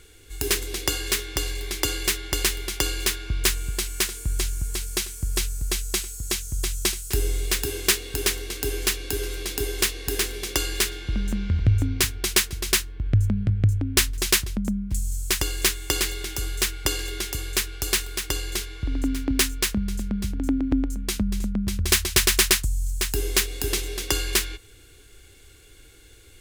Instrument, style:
drum kit, afrocuban